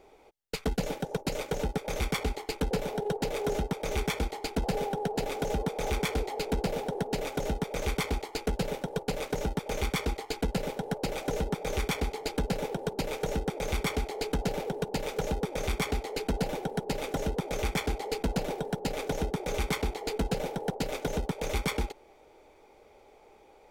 Digital Melt
ambient, bent, circuit, drums, roland